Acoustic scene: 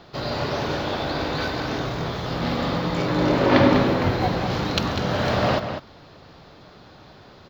residential area